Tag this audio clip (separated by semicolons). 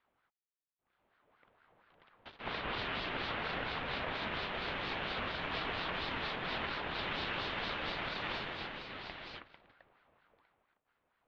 CZ; CZECH; fire; fuze; Panska